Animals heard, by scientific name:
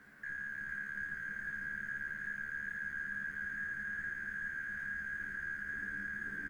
Gryllotalpa gryllotalpa